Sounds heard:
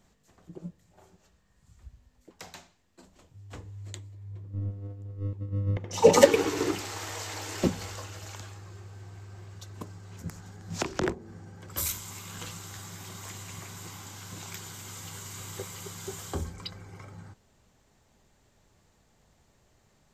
light switch, running water, toilet flushing